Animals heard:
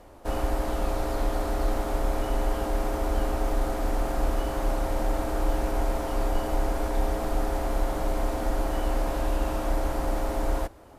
Common Yellowthroat